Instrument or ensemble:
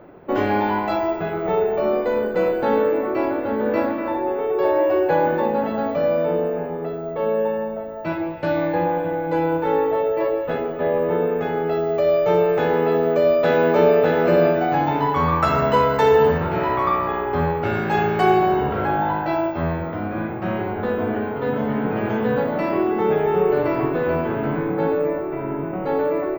solo piano